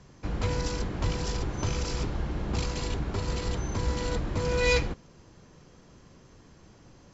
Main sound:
slide rail